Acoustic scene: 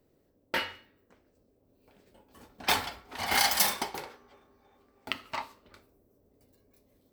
kitchen